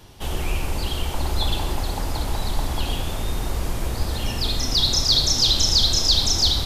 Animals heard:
Eastern Wood pewee, Ovenbird, Red-eyed Vireo